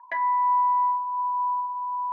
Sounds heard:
acoustic guitar, guitar, plucked string instrument, musical instrument, music